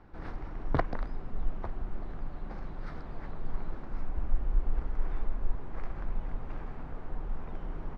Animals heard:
Black-throated Green Warbler, Ovenbird, Red-eyed Vireo